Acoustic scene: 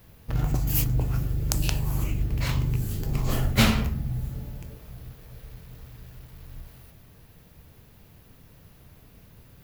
elevator